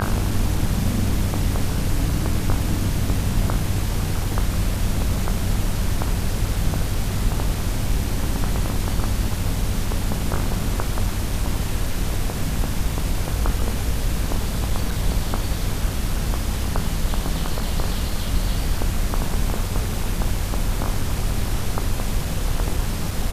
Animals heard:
Ovenbird